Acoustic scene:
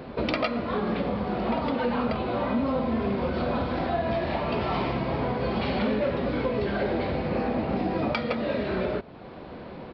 restaurant